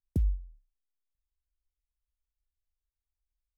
Good kick for techno, recorded with nepheton in Ableton.
kick, studio, recorded